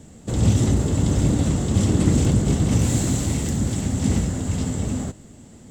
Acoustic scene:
bus